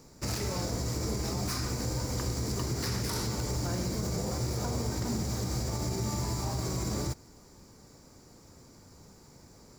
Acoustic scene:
cafe